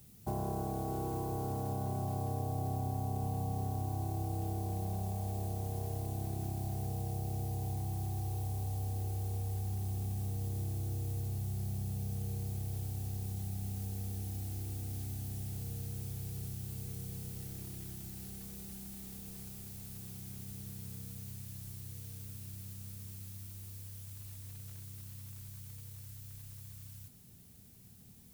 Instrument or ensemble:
grand piano